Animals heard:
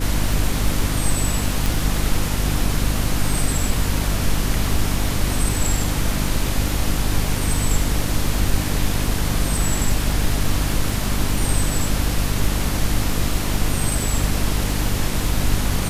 Golden-crowned Kinglet